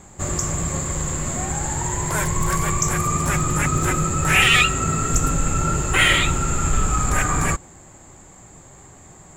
24_48- Recording of a squirrel ( I think it was a female) making some loud noises in a suburban area. This was a spur of the moment recording, so there is some handling noise. You can also hear cars, birds, crickets and fire engines in the background.